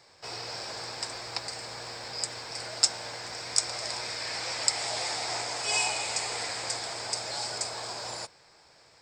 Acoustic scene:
street